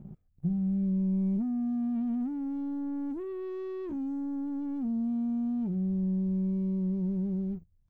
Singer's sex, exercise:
male, arpeggios